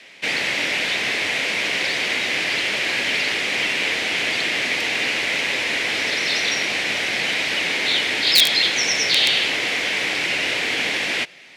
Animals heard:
Dusky Flycatcher, Fox Sparrow, MacGillivray's Warbler